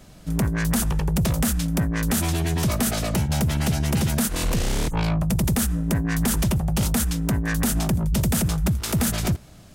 Bloodburner (loop 1)
bass, compression, dubstep, electronic, Fruity-Loops, fx, hat, house, kick, limiter, perc, reverb, snare, synth